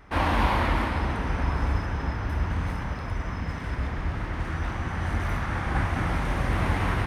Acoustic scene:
street